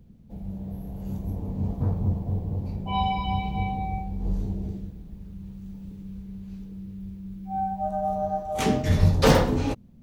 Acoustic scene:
elevator